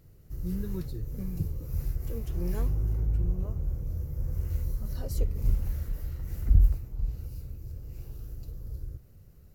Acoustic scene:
car